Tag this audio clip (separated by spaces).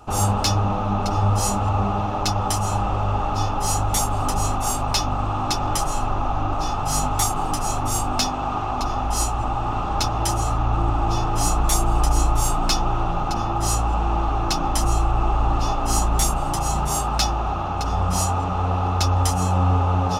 MEDIEVAL CHOIR WAR